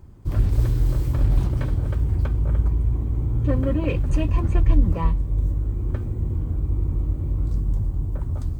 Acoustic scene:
car